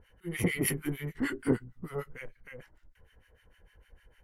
weird laughter 4
laugh, laughter